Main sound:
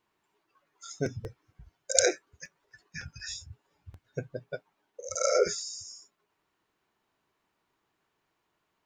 laughter